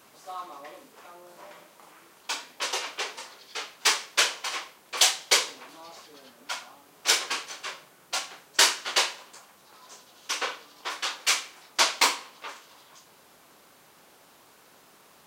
Stereo recording of people's daily life in Tai O, a small fishing village in Hong Kong. Hong Kong people love to play Majiang, especially the elderly. In this recording, they are playing Majiang outdoor which is not commonly found. That's why you can heard the birds singing. Recorded on iPod Touch 2nd generation with Alesis ProTrack.